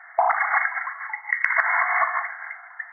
Water sound collection
drip, drop, hit, splash, water, wet